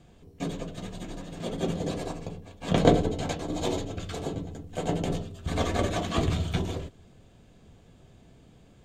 scraping plastic cup on metal04
Contact mic on a large metal storage box. Rubbing a plastic cup upside down on the surface.
metal, metallic, grinding, scrape, friction, contact-mic, sawing, scratching, piezo, scratch, filing, grind, rubbed, scraping, rubbing, rub, rough